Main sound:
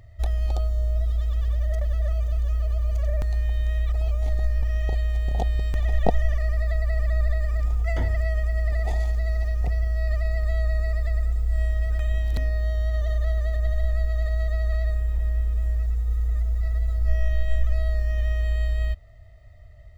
mosquito